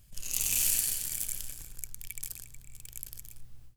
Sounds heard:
rattle (instrument), percussion, musical instrument, music